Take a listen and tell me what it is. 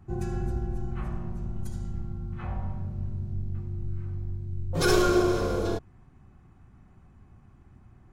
A brief abstract soundscape using acoustic material recorded live in Kontakt and then processed in an audio editor.